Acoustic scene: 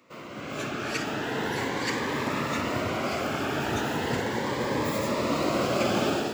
street